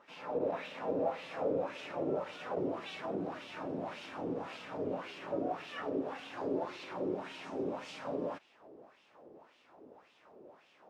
hallway chatter
recording of a college hallway right before class starts.